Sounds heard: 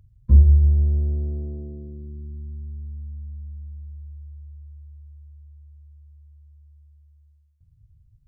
bowed string instrument, musical instrument, music